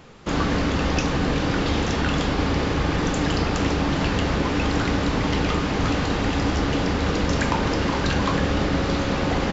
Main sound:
pump